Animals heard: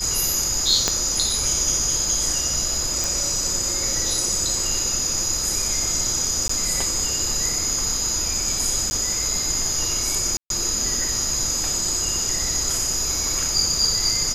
Hauxwell's Thrush, unidentified bird